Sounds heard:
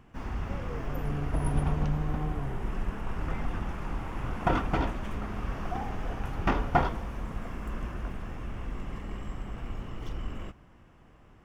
chatter, car passing by, traffic noise and roadway noise, engine, human group actions, car, motor vehicle (road), vehicle